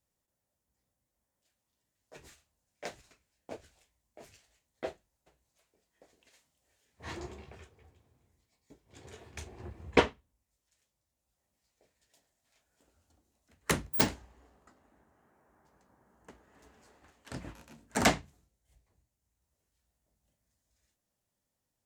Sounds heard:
footsteps, wardrobe drawer open close, window open close